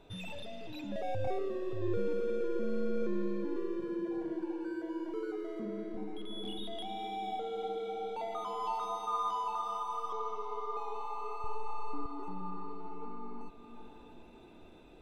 Experiment with the a Resynthesizer module for VCV Rack
digital, electronic, frequency-domain, glitch, noise, random, synthesis, synthesized, synthesizer